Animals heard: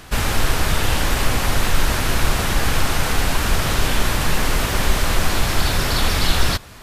Ovenbird, Red-eyed Vireo